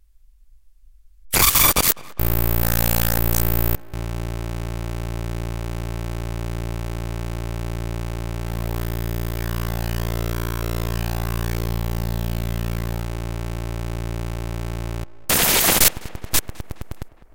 created by importing raw data into sony sound forge and then re-exporting as an audio file.
raw, clicks, glitches